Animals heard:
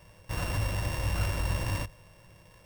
American Crow, Tufted Titmouse